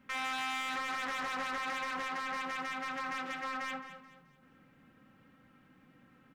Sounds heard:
trumpet, brass instrument, musical instrument, music